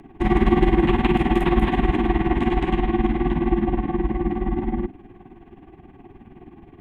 Abadoned Nuclear Factory